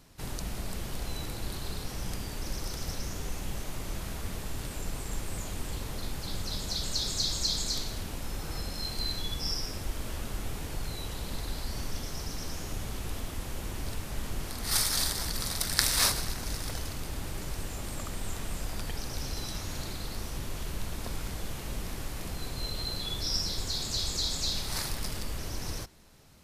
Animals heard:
Black-throated Blue Warbler, Black-throated Green Warbler, Blackburnian Warbler, Ovenbird